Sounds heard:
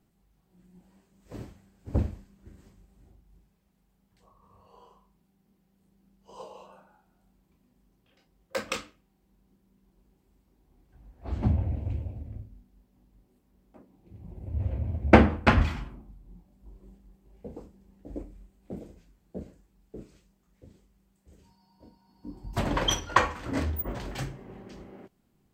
footsteps, light switch, phone ringing, wardrobe drawer open close, window open close